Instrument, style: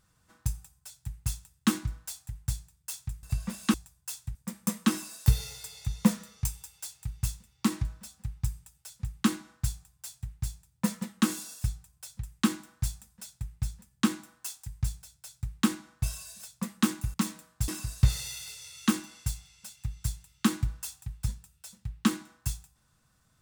drum kit, hiphop